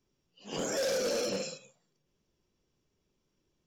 A self-recorded mighty roar.